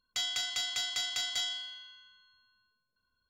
Winner! - Metal Bell Ringing Remix
We have a winner, folks! It's a bell ringing quickly, and then trailing off. Remixed from Metal Bell Ringing by Michorvath.
bell, clanging, contest, ding, dinging, metal, ringing, winner